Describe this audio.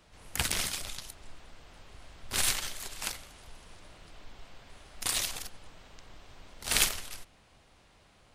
Rustling through a small pile of leaves a few times.